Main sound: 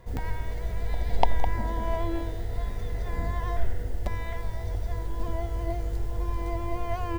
mosquito